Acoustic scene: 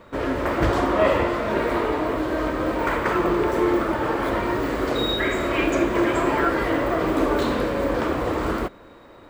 subway station